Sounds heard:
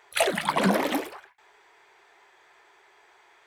splash and splatter, liquid